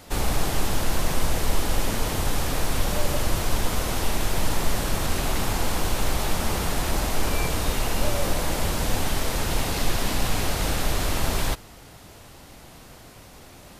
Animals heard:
Hermit Thrush